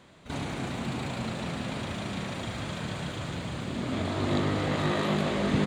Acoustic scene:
street